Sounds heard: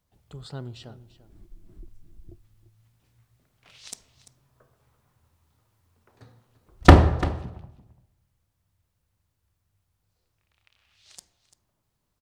slam, door, domestic sounds and home sounds